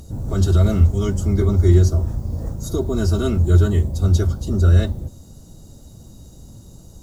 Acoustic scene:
car